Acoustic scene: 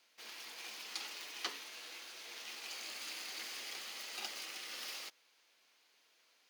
kitchen